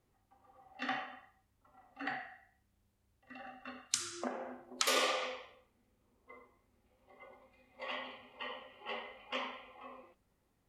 Kinetic Structure 2
Sounds of balls on a kinetic structure created By Mr "Legros" and his son
Recorded with a Zoom H2N on XY directivity
impact, psychedelic, metal, enormous, technica, structure, bizarre, gravity, design, kinetic, pro